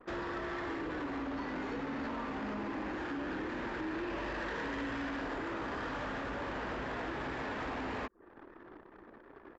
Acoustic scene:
street